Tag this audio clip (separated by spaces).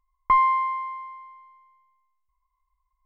Jen-Piano Pianotone Piano Keyboard Electronic-Piano